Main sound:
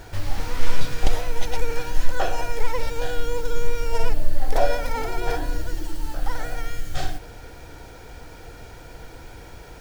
mosquito